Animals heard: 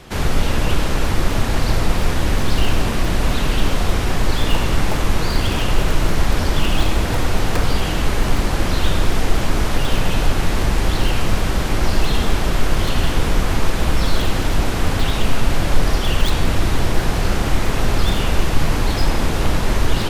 Red-eyed Vireo